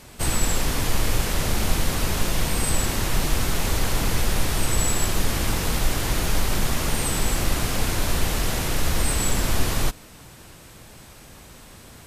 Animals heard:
Golden-crowned Kinglet